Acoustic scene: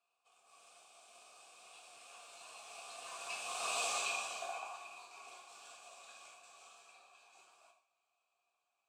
restroom